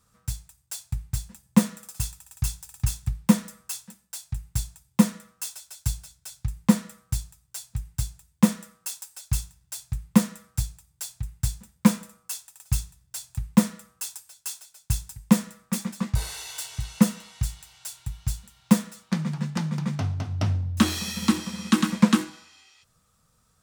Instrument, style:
drum kit, hiphop